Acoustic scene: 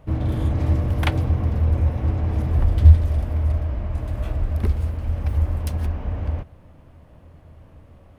car